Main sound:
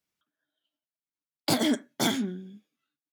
throat clearing